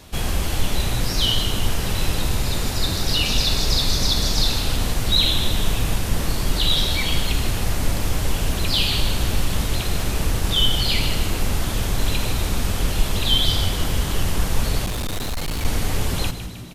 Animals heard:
American Robin, Blue-headed Vireo, Eastern Wood pewee, Ovenbird, Scarlet Tanager